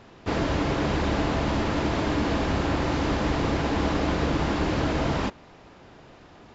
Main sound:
fan